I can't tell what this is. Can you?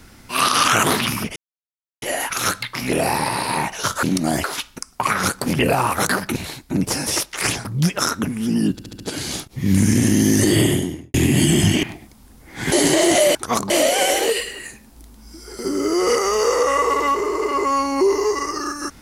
Sound effects of classic Zombie, homage to George A. Romero.